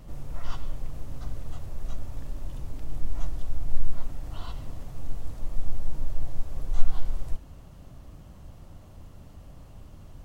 A very clean recording od the city park Herngarten in Darmstadt during lockdown. Not many side sounds like cars etc. are hearable